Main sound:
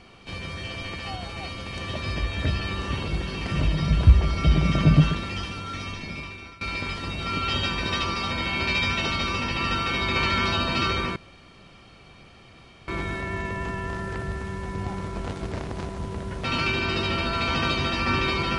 train